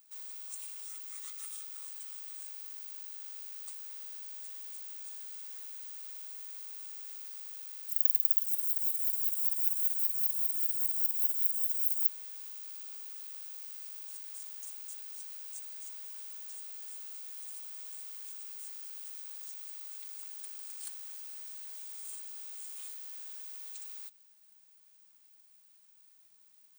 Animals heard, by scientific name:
Parnassiana chelmos